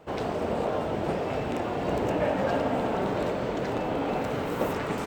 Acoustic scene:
crowded indoor